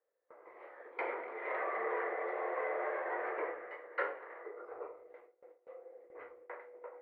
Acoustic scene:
elevator